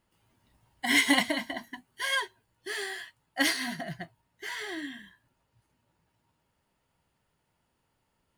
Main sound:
laughter